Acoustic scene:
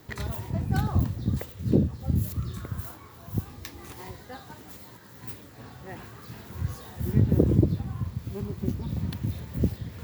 residential area